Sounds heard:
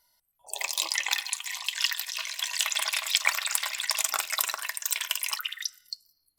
liquid